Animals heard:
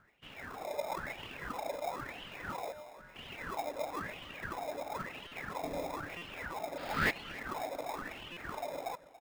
Black-throated Green Warbler, Golden-crowned Kinglet